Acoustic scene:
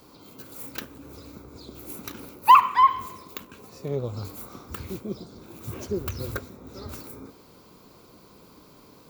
residential area